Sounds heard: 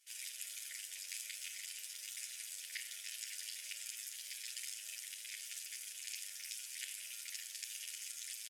trickle and dribble, sink (filling or washing), water tap and faucet, pour, liquid, domestic sounds and home sounds